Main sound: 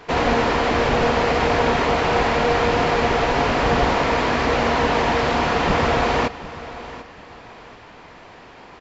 fan